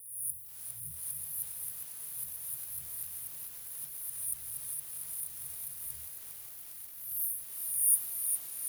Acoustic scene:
kitchen